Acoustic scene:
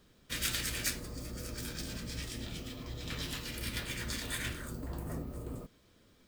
restroom